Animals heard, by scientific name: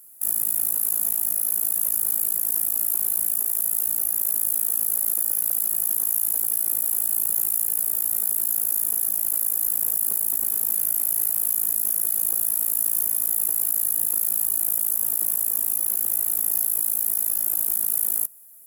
Bradyporus oniscus